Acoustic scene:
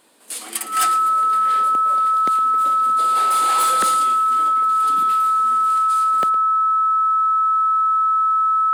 kitchen